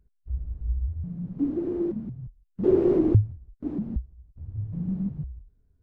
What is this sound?
atlas3q-1noise-16bit
Sonification of collision display data from the CERN Large Hadron Collider. Sonification done by loading an image from the ATLAS live display and processing with a Max/MSP/Jitter patch. This is the filtered noise channel of a three-channel rendering.
data, filtered, physics, hadron, sonification, collider, large, experiment, noise, proton, lhc, atlas